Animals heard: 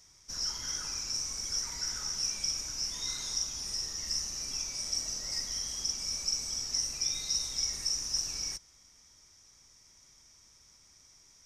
Hauxwell's Thrush, Piratic Flycatcher, Thrush-like Wren